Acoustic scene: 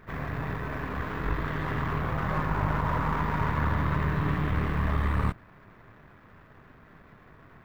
street